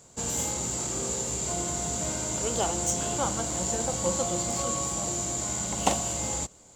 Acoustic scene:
cafe